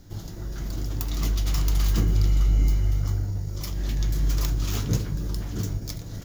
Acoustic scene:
elevator